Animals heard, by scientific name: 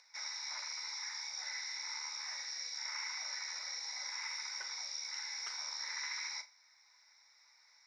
Boana albopunctata, Boana lundii